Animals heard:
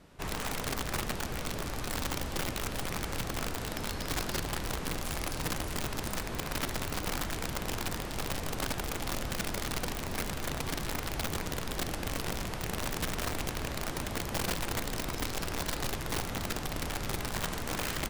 Yellow-rumped Warbler